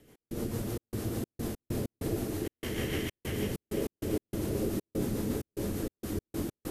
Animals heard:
Clark's Nutcracker